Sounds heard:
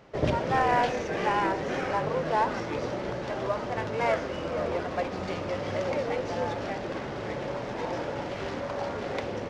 conversation, speech, human voice